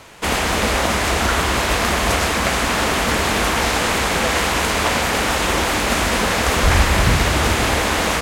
Rain Fading storm in a Yard
Heavy storm with thunderclaps that fades. This is the stereo version of a DMS recording
weather, Yard, thunderstorm, rain, lightning, storm, thunder, field-recording, Fading